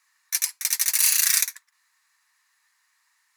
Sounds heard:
ratchet and pawl, mechanisms